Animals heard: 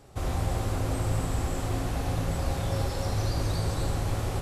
American Goldfinch, Black-capped Chickadee